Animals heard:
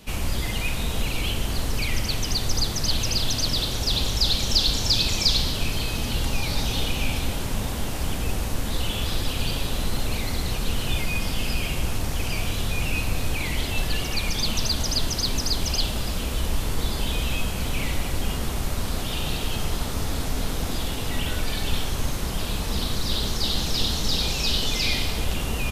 American Robin, Eastern Wood pewee, Ovenbird, Red-eyed Vireo, Wood Thrush